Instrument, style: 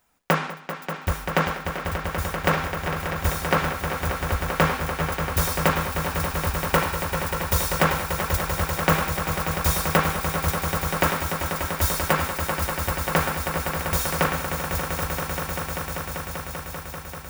drum kit, funk